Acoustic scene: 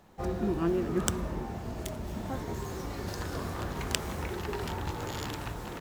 crowded indoor